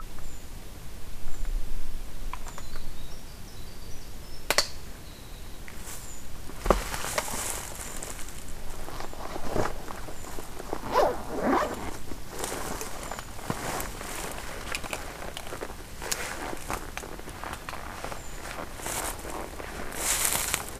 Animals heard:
Brown Creeper, Winter Wren